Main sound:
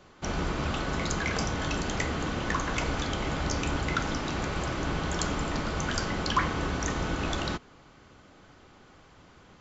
pump